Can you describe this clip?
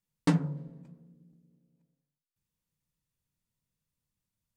Toms and kicks recorded in stereo from a variety of kits.
acoustic, drums, stereo